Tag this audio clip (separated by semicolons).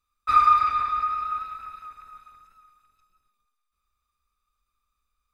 millennia; sport; atm; ball; game; sonar; tennis; audio; percussive; processed; sample; pong; preamp; manipulated; ping; technica; note; notes; melodic; asdic; melodyne; tuned